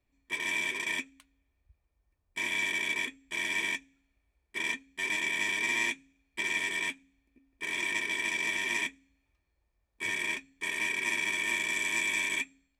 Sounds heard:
motor vehicle (road), vehicle